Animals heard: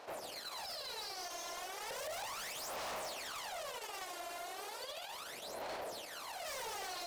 Black-throated Blue Warbler, Eastern Wood pewee, Red-eyed Vireo